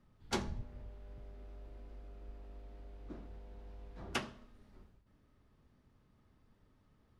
Ceramics kiln start and stop, with a couple of unwanted stomps.